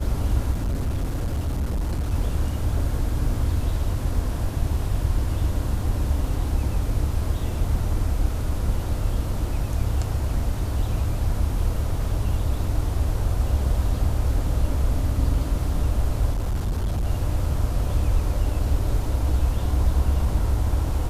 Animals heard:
Red-eyed Vireo